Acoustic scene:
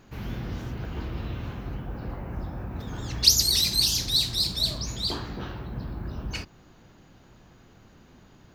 park